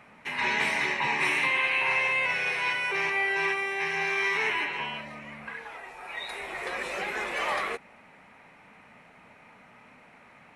test in tuczno310710
31.07.2010: about 23.30. open-air festival in Tuczno (is a town in Walcz County, West Pomeranian Voivodeship in northwestern Poland) organised by MISIETUPODOBA (artistic association from Poznan).the test before some open-air concert.